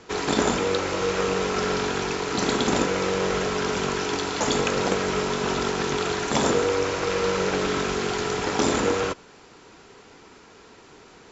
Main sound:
pump